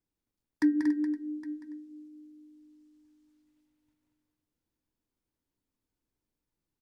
all 7 pingy thingies pinged in sequence on a coconut piano bought in horniman museum